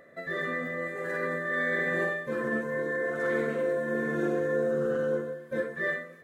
Short tune I made while messing around with music for podcasting. All made in ProTools.
Loop, mood, Ambient